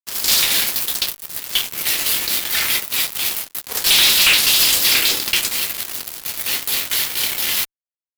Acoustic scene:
restroom